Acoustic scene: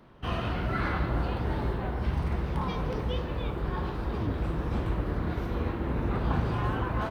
residential area